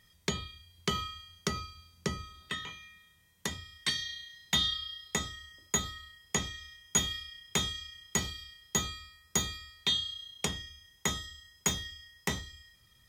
Paja, seppä työssä, takomista, karkaisu, palkeet / A smithy, blacksmith working, forging, bellows, hardening
Seppä takoo pajassa, välillä palkeet ja karkaisu.
Paikka/Place: Suomi / Finland / Somero, Sepänmäki
Aika/Date: 20.09.1988
Field-Recording, Finland, Finnish-Broadcasting-Company, Metal, Metalli, Soundfx, Suomi, Tehosteet, Yle, Yleisradio